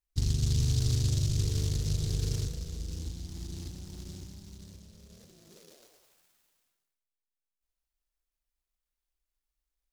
Sequence with harmonic progression using Calf Organ and Ardour. Automation on fx towards end including Calf Phaser and MDA DubDelay.
syn, electronic, melody, fx